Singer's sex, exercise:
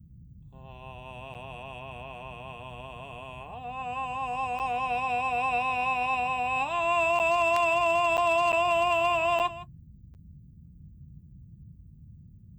male, long tones